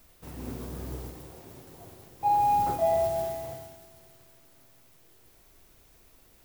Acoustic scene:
elevator